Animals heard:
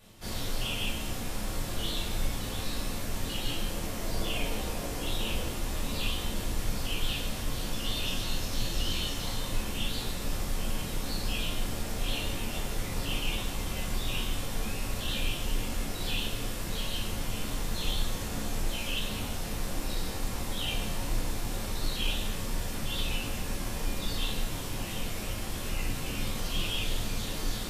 Ovenbird, Red-eyed Vireo, Rose-breasted Grosbeak